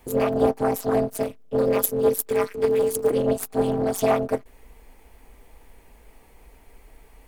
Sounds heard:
speech, human voice